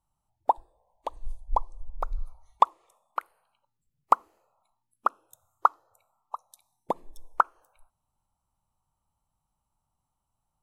popping sounds
Various popping noises made by mouth.
drip, drop, pop, popping